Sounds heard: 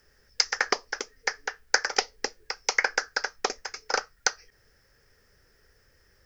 clapping, hands